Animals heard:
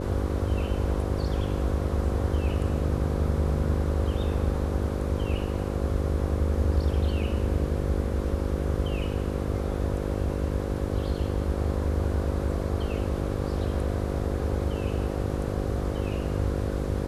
Baltimore Oriole, Red-eyed Vireo